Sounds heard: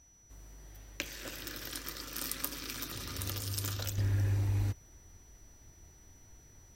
running water